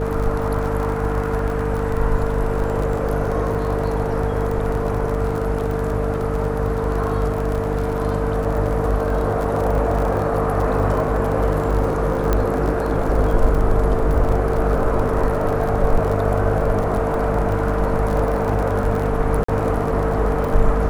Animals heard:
Canada Goose, Song Sparrow